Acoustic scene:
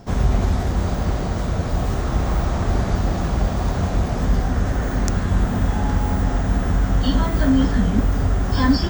bus